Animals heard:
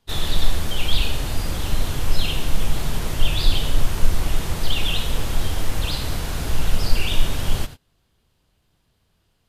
Hairy Woodpecker, Red-eyed Vireo